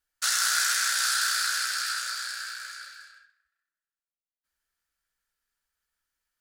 VIBRASLAP MY BITCH UP
An excellent vibraslap sample with a long decay. This was recorded with two Josephson C617s about five feet apart with the vibraslap played between them. The preamps were NPNG and the source was recorded into Pro Tools via Frontier Design Group converters. There has been no further processing.